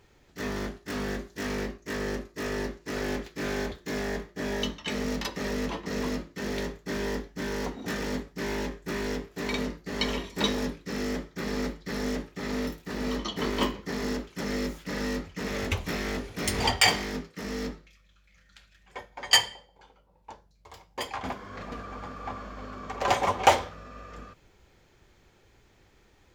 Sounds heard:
coffee machine, cutlery dishes